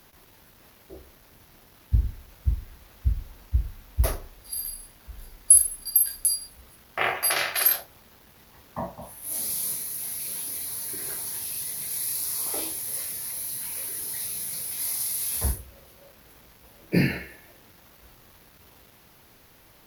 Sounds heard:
footsteps, keychain, light switch, running water